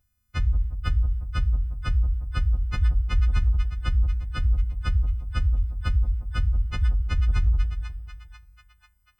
Silene Drums 120 01
Electronic rock rhythm soft distorted and compressed
beat, drum, loop